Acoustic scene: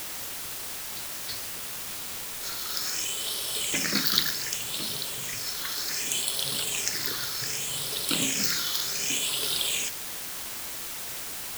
restroom